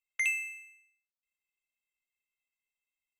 The typical sound when you play a game and you are earning some coins. 8-bit-flavoured. Purely synth-crafted.
It is taken from my sample pack "107 Free Retro Game Sounds".
game, coins, sound, retro, 8bit